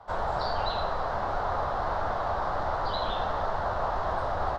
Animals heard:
Blackburnian Warbler, Red-eyed Vireo